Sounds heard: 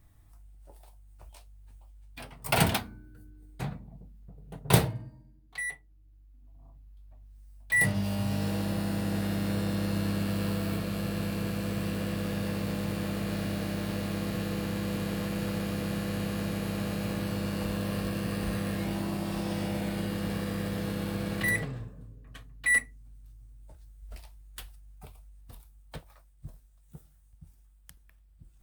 footsteps, microwave